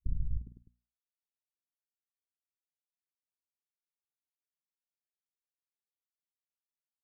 kick drum created by layering kicks and bass sounds, using fruity loops. some filtering and EQ- hard limiting and noise reduction.
drums, bass, drum, kick, layer, layered